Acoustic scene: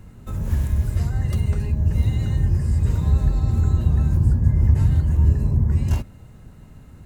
car